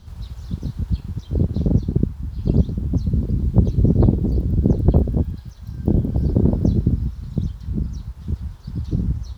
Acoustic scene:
park